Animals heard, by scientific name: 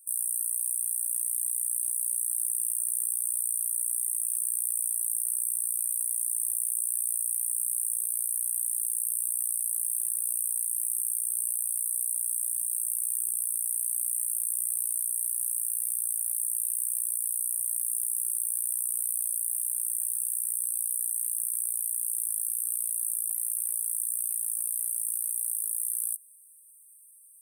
Gampsocleis glabra